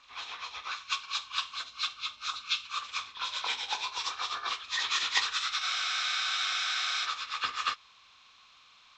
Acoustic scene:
restroom